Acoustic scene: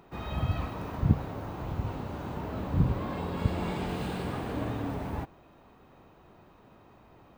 residential area